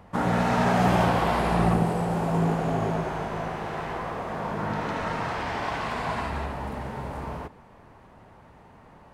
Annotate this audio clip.
Traffic noise outside shopping centre
Traffic noise of vehicles driving by outside shopping centre. Dalton Road, Epping VIC 3076. Australia. Recorded with Zoom H4n Pro. Enjoy.
Melbourne, Australia.
street, traffic, noise, driving, cars, field-recording, road, town, city